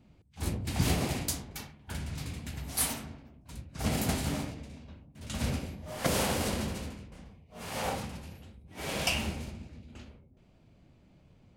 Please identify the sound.
long-metal-scrape-03
Metal hits, rumbles, scrapes. Original sound was a shed door. Cut up and edited sound 264889 by EpicWizard.